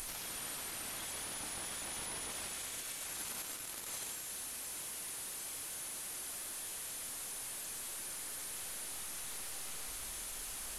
Keys fx1
Effected keys sound
clefs, fx, keys, stretch